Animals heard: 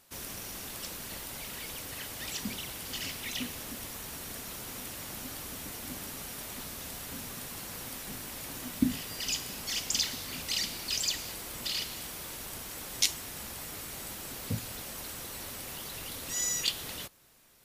Gray-backed Camaroptera, White-browed Sparrow-Weaver